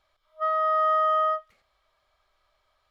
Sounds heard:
wind instrument and woodwind instrument, musical instrument, music